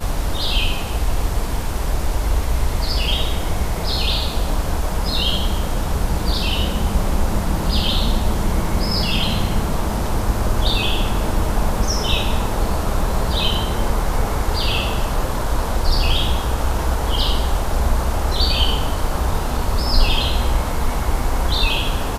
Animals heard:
Eastern Wood pewee, Red-eyed Vireo